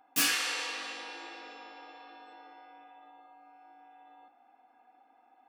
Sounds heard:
hi-hat, cymbal, percussion, musical instrument, music